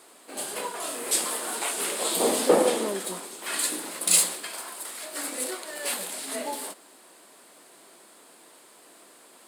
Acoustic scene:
kitchen